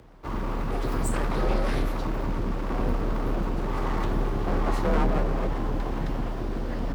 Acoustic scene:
subway